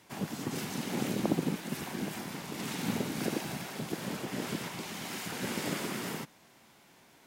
MySounds gwaetoy waves
Recordings made on a sound walk near Lake Geneva
nature, TCR